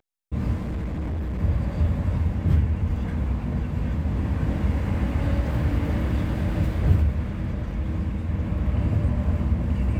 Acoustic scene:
bus